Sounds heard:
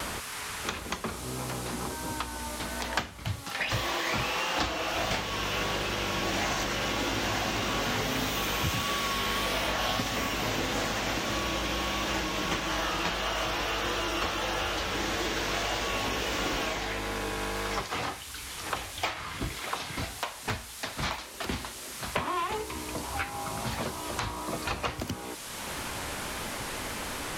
coffee machine, footsteps, vacuum cleaner